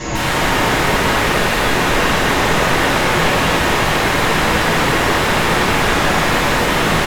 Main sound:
fan